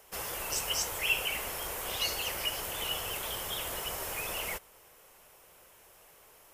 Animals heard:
Common Bulbul, Tawny-flanked Prinia